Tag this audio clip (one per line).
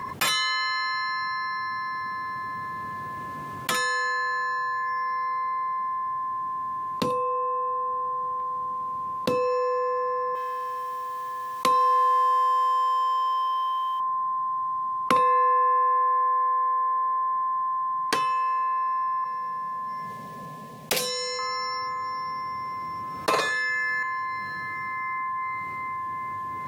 Armour
Blacksmith
Blade
Chopping
Cut
Cutlery
Ding
Draw
Drop
Fantasy
Fight
Floor
Hit
Kitchen
Knife
Knight
Knives
Medieval
Metal
Rip
Scrape
Sharpen
Sharpening
Slash
Stab
Sword
Swords
Swordsman
Twang
Weapon